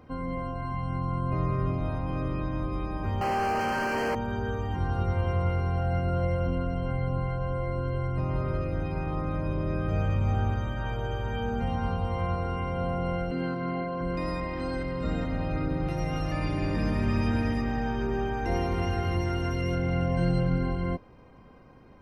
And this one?
Cathedral Organ
Some chords played on an organ. It sounds like your in a cathedral.
God, chords, ambient, holy, organ, cathedral, church